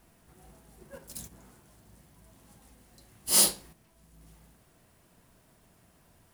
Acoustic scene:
restroom